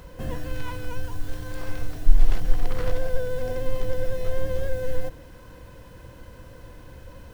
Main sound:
mosquito